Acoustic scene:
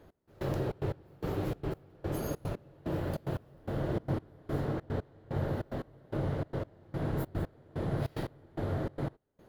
elevator